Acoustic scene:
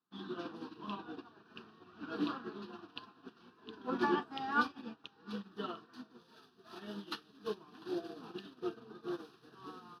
park